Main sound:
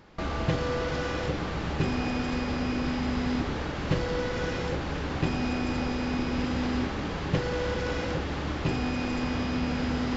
slide rail